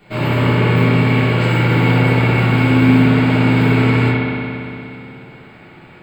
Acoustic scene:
subway